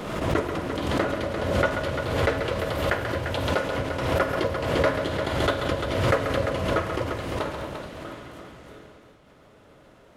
This is a funny "musical" escalator that i had found in Paris, France on a local train station.